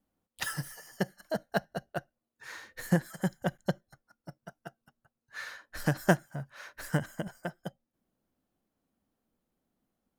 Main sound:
laughter